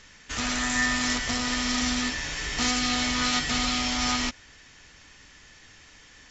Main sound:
slide rail